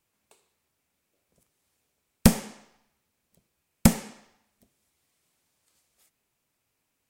20x12x29 - Tupperware Perc 02
Spoon hitting tupperware container. Sounds like a muted snare
Percussion, Plastic, shplock, Tupperware